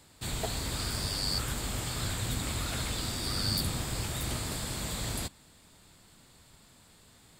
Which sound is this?
This is a stereo recording made from the window of a traditional Japanese farmhouse (called Village Ina), in Ina, Nagano, late september 2016. Some workers were plucking vegetables on this rainy day. (This is close to the Japanese Alps, an area that inspired Studio Ghibli's "My Neighbour Totoro")
Recorded with the Zoom H2n Handy recorder. You can hear:
- raindrops falling on the house, the roof, the land
- various birds (chirps and crow sounds)
- various crickets, cicadas... strong sounds
- cars passing by (around 1:10, the driver really needs to shift up lol)
- a tractor engine (around 2:20)
farmland, rural, farmhouse, nature, meadow-land, engine, animals, atmosphere, tractor, guesthouse, morning, rainy, japan, ambiance, calm, countryside, ambience, cicadas, farm, country, car-passing, birds, field-recording, rain, ambient, crickets, farmwork